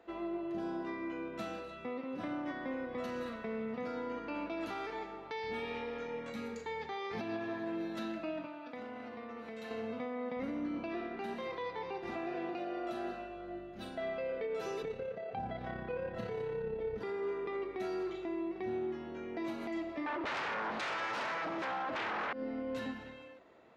It`s slow, melodical and gently instrumental composition. Instruments, that`s i used in record: semi-hollow electric guitar "Musima record 17", acoustic archtop guitar "Lignatione", Midi piano keys and bass.
Here i`ve tried to convey a sentimental autumn mood with help of my guitars and keys.